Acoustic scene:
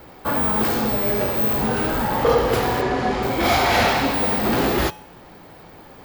cafe